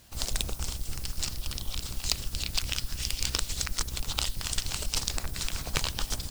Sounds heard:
crumpling and crinkling